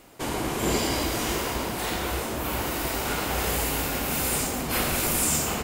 subway ueno asakusa
On the Ginzo Subway Line in Tokyo, taking the train from Ueno to Asakusa (making two stops). Platform ambiance is before and after the train ride.
Recording made on 23 July 2009 with a Zoom H4 recorder. Light processing done with Peak.
station, shimbashi, subway, asia, japan, platform, tokyo, train